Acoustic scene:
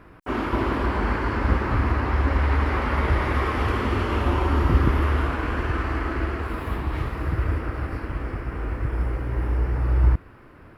street